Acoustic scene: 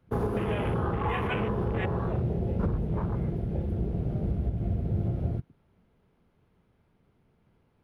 subway